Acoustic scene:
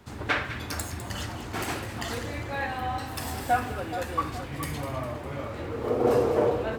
restaurant